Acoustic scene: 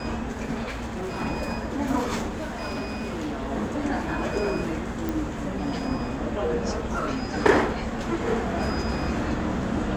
crowded indoor